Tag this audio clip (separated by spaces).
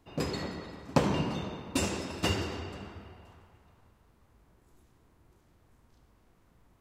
courtyard hall far echo glass zoom-h2 distant